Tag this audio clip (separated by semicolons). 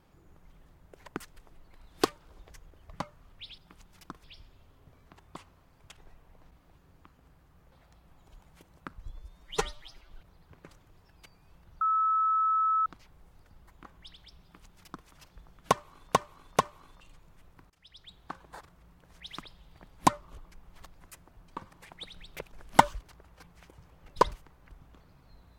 hitting-balls; tennis